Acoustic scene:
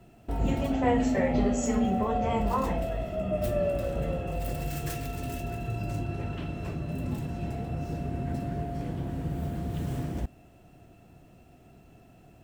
subway